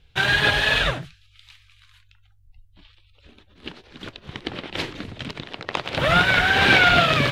my Hama CC 614L shredding two sheets of paper, with paper rustling
paper, shredder, trashcan